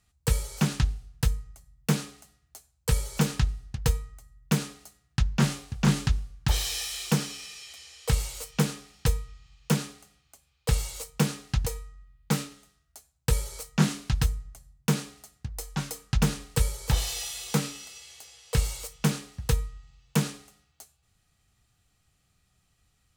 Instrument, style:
drum kit, hiphop